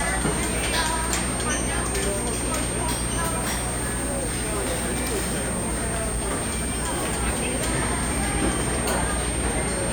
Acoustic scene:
crowded indoor